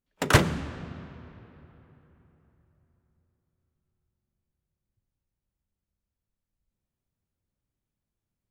Hood Impact
The slam of a car hood in a huge underground car park. Recorded with a Rode NT4.
Big, Boom, Car, Close, Door, Hit, Hood, Impact, Metal, Resonant